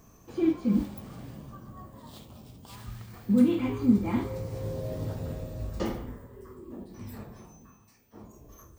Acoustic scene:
elevator